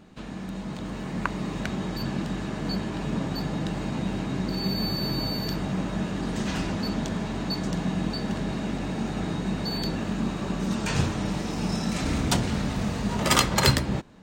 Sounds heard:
footsteps, window open close